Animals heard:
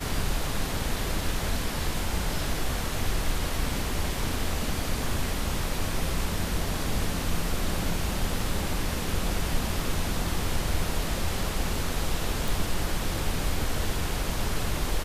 Hairy Woodpecker